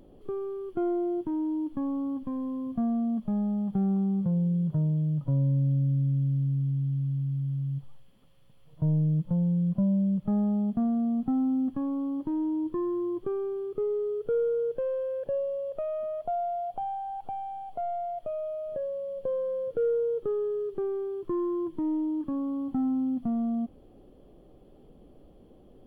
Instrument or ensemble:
electric guitar